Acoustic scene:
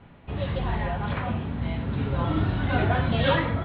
restaurant